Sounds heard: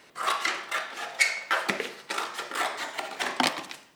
scissors, domestic sounds and home sounds